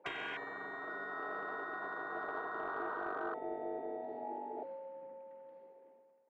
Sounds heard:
percussion, musical instrument, music